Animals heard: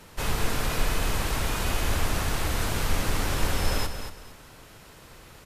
Black-throated Green Warbler